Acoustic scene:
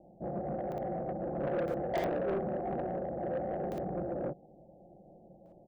residential area